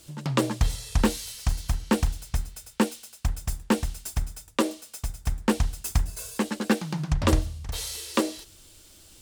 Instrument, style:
drum kit, rock